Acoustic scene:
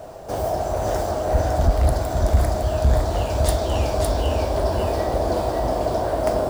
park